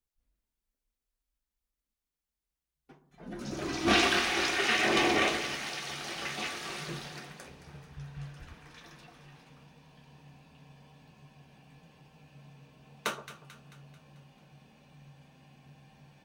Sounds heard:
light switch, toilet flushing